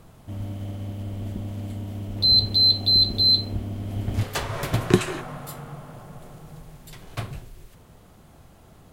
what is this
KitchenEquipment WorkingOven Stereo 16bit
messing with the oven
16, bit